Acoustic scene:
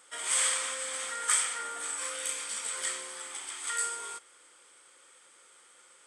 cafe